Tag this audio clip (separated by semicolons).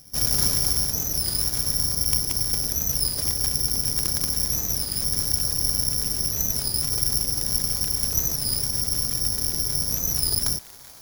Wild-fire; Fire; Roaring-Flames; Flaming; Burning-house; House